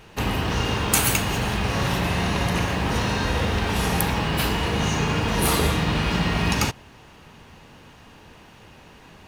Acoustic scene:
restaurant